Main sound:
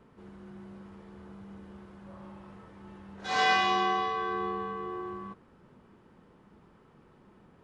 bell